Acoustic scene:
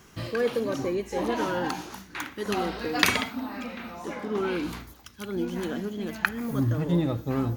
restaurant